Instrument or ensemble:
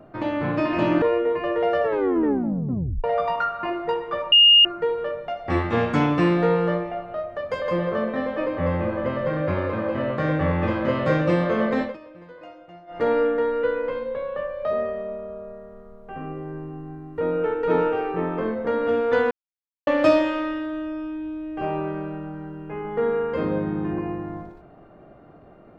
solo piano